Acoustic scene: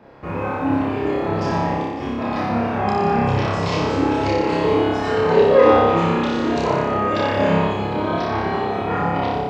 cafe